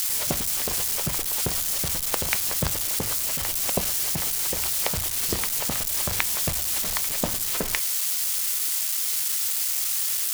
carpet 13c sportshoes run
Running on carpet: sport shoes. Recorded with a ZOOM H2 in a basement of a house, normalized with Audacity.
footstep, steps, footsteps